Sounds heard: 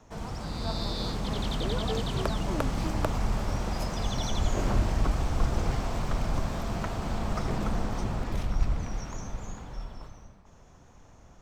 bird, wild animals, animal